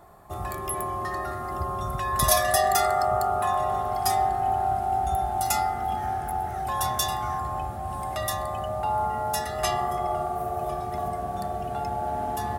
Recorded in my meditation garden at The White Lotus Lounge.
Completely FREE!
Nature, Meditation, Windchimes, Ambience, Relaxing